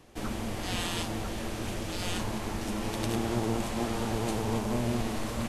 slow birds and bees
This is a recording of Bees slowed down